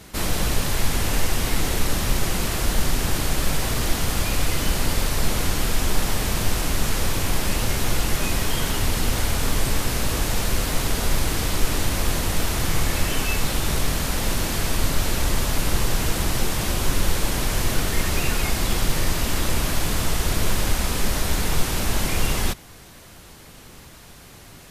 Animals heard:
Ovenbird, Swainson's Thrush